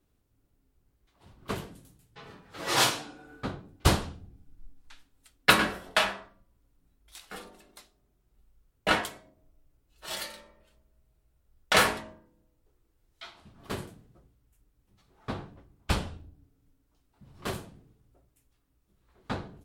Putting a metal sheet in the oven (and then pulling it out). Oven door opens and closes, then some buttons on the oven are pressed.